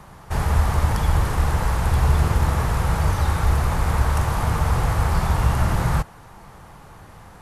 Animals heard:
Gray Catbird